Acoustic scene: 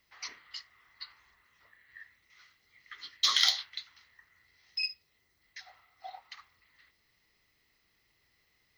elevator